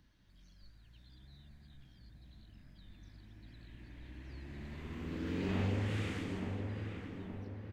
starting the engine and passing bye
Sample recorded with ZOOM H4 in Checiny in Poland. External mics have been placed on the level of the wheels in 7,5m distance from the road.
ambience, car, field, nature, poland, recording, stereo, street